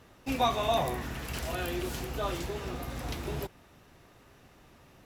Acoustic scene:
crowded indoor